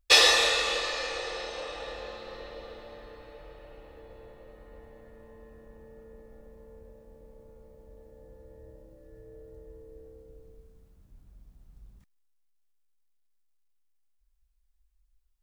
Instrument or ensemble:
clash cymbals